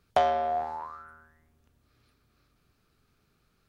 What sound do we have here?
jaw harp1
Jaw harp sound
Recorded using an SM58, Tascam US-1641 and Logic Pro
boing, bounce, doing, funny, harp, jaw, silly, twang